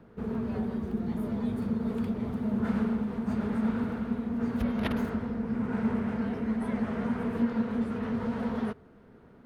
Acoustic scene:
subway